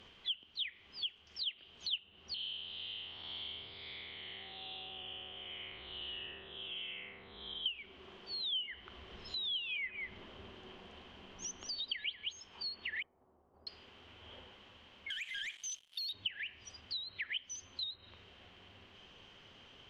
08 may 2013: about 19.00, Gorna Wilda street in Poznan (Polnad). In a flat. The young man pretends a bird.
marantz pmd661 + shure vp 88, no processing
bird, boy, fieldrecording, human, poland, poznan, voice